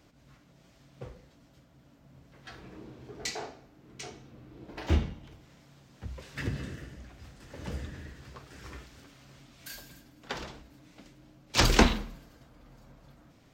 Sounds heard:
wardrobe drawer open close, window open close